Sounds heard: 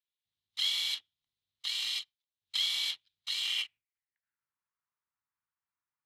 camera, mechanisms